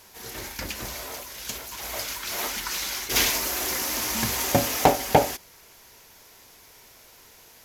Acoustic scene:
kitchen